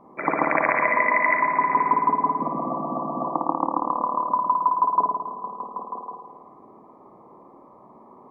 wood bird 2
wood sample set transformation
wood, percussion